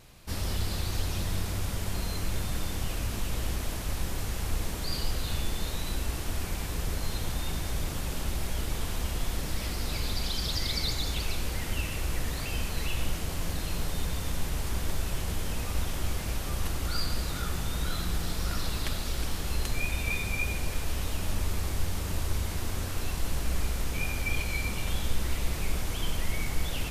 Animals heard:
American Crow, Black-capped Chickadee, Chestnut-sided Warbler, Eastern Wood pewee, Mourning Warbler, Scarlet Tanager, Tufted Titmouse